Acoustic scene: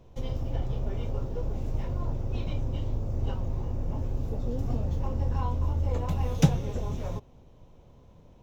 bus